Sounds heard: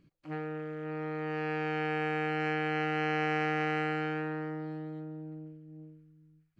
wind instrument and woodwind instrument, musical instrument, music